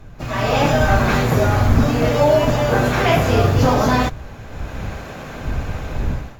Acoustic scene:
cafe